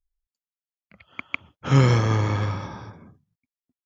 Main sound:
sigh